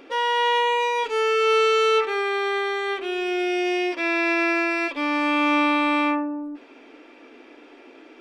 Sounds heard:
bowed string instrument, musical instrument, music